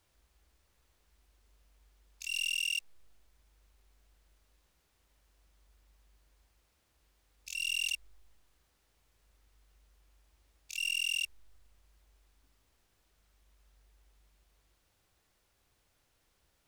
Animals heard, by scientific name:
Oecanthus pellucens